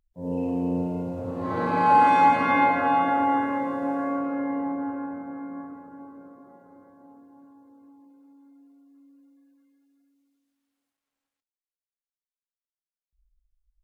Bowed electic guitar - Bbm7/F chord
Electric guitar played with a violin bow playing a Bbm7/F chord